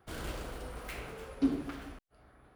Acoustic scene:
elevator